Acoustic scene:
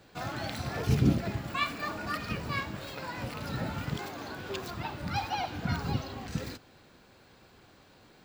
park